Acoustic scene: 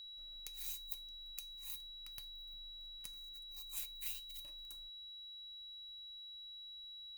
kitchen